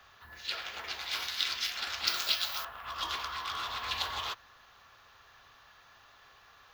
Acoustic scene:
restroom